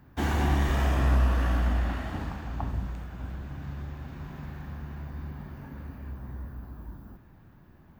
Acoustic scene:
residential area